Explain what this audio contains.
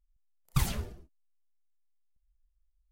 Recorded with Rode SE3
Rubbed fingers of bass guitar strings and sped up, also moved objects past the microphone quickly for a wooshing sound and pitch shifted heavily to create distortion.